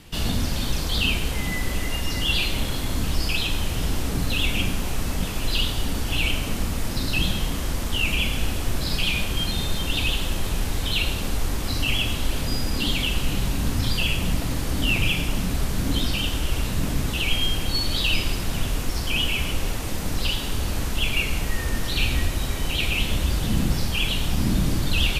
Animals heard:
Hermit Thrush, Ovenbird, Red-eyed Vireo